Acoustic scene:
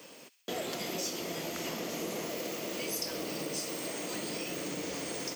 subway